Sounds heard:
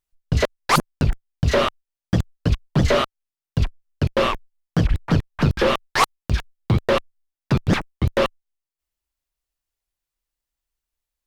scratching (performance technique), musical instrument, music